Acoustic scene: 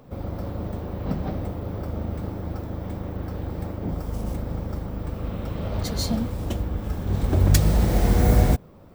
car